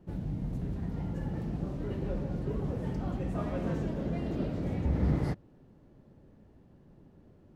130406 london bakerstreettubestation platform
atmo on a platform of the baker street tube station in london, a train is arriving.
recorded with a zoom h-2, mics set to 90° dispersion.